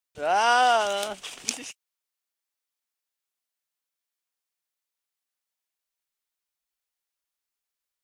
Recorded at a protest to save Anvil Hill, on the way to write out human sign that says "save Anvil Hill" - unfortunately the plans to build more mines has gone ahead.